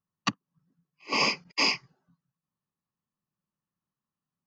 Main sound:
sniff